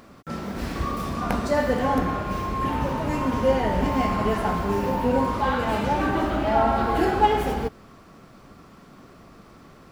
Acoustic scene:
cafe